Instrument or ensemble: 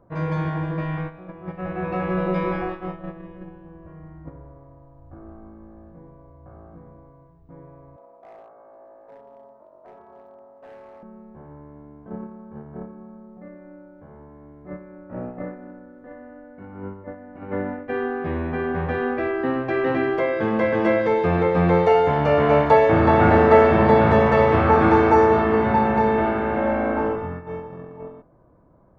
solo piano